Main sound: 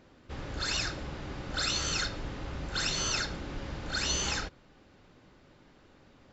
slide rail